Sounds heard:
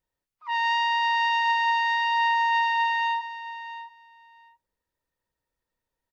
trumpet, brass instrument, musical instrument, music